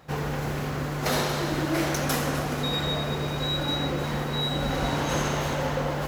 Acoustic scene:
subway station